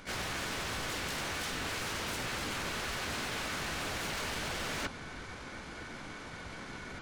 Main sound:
pump